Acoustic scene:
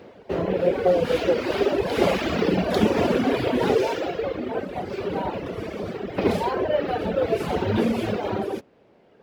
crowded indoor